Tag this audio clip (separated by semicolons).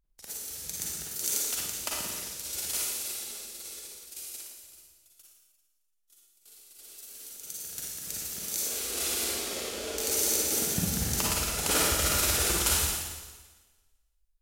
flock; granular